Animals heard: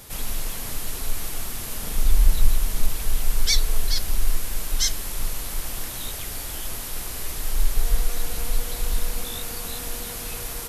Eurasian Skylark, Hawaii Amakihi